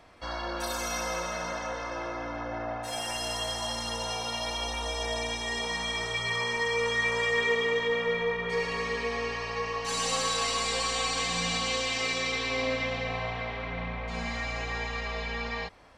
Modal Synthscape
A synthscape created using modal sound synthesis.
soundesign, synthscape, effect, sinister, drama, sound, soundscape, suspance, transition, modal, thrill, cinematic, film, fear, suspence, movie, synthesis, horror, terror, bakground, criminal